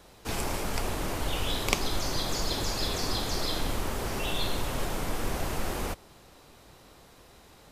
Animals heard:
Blue-headed Vireo, Ovenbird